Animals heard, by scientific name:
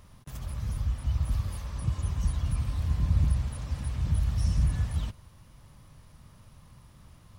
Velarifictorus micado